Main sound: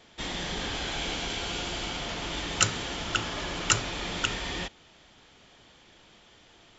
valve